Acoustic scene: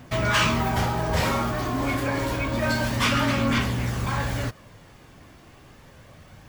restaurant